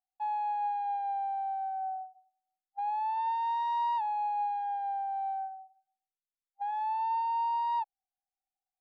I made this sound in a freeware VSTI(called fauna), and applied a little reverb.